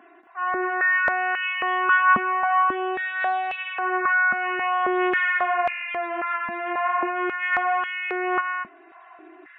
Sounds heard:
trumpet, brass instrument, musical instrument, music